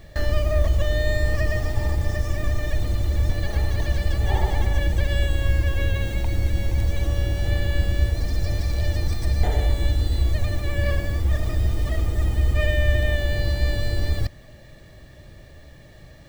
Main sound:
mosquito